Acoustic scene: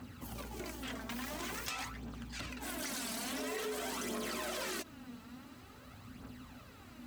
kitchen